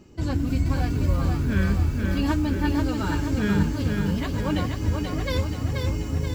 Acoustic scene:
car